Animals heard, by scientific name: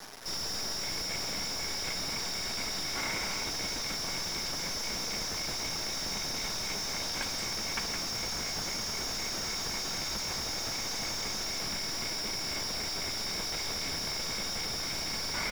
Boana albopunctata